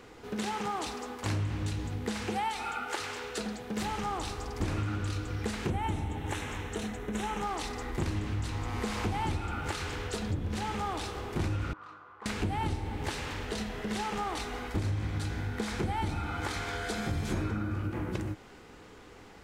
NOPE (MOVIE TRAILER SCORE)
Nope movie trailer score composed by me "Maurice YoungBlaze Clopton"
movie, cinema, trailer